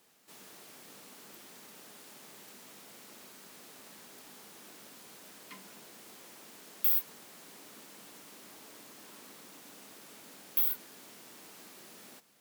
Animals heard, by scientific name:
Isophya modestior